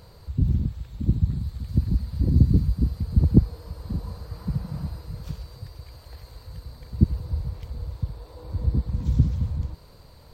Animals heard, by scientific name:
Neocicada hieroglyphica